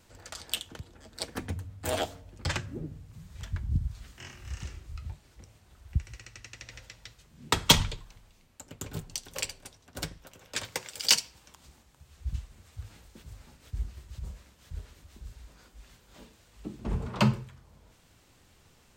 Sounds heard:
door open close, footsteps, keychain, window open close